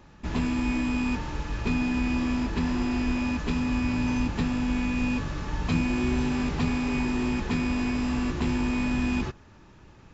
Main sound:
slide rail